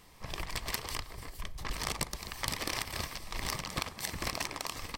paperbag crumbling
from a McDonalds bag
bag, brumbling, crumble, crushing, paper, paper-bag